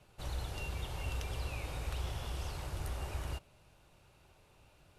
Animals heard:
Baltimore Oriole, Song Sparrow